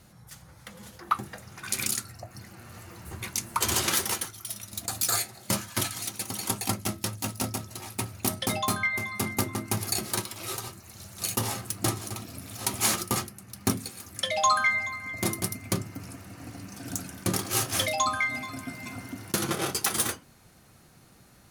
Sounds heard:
cutlery dishes, phone ringing, running water